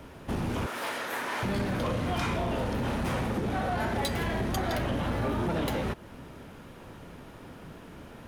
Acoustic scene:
crowded indoor